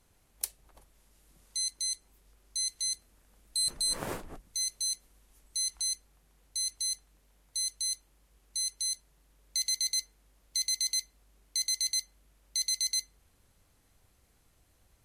CasioLC-DM-550
Testing sound recorded by Olympus DM-550 with Low sensitive microphone
low, recording, alarm, clock, sample, compresion, olympus, DM-550